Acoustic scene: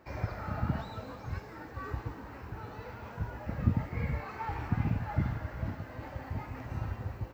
park